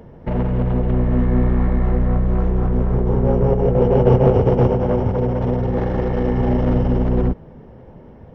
moaning monks
Processed french horn sounds and drone combined with a ringmodulated and waveshaped singing monk whom I recorded in a temple in Taiwan. Produced with Absynth 4 in Logic 8.